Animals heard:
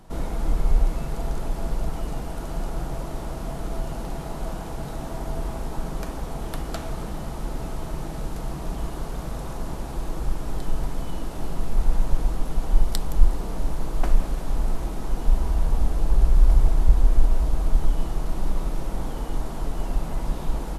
Red-winged Blackbird